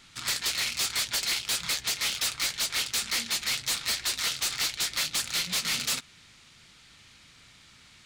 YVONNE maraca
The sound of a vitamin bottle used as a maraca.
bottle, maraca, percussion, shake